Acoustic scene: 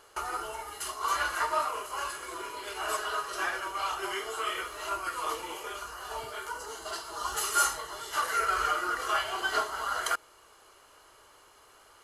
crowded indoor